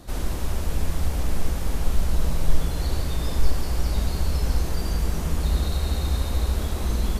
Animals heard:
Winter Wren